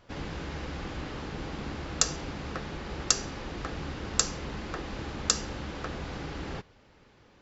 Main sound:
valve